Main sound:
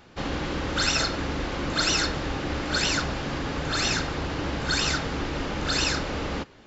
slide rail